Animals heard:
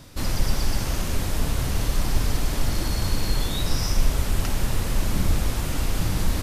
Black-throated Blue Warbler, Black-throated Green Warbler, Chipping Sparrow